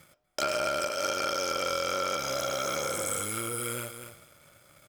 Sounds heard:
burping and eructation